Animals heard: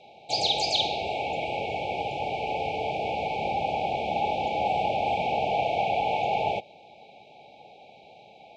Northern Cardinal, Ovenbird